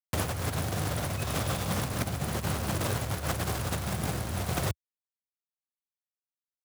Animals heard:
Red-winged Blackbird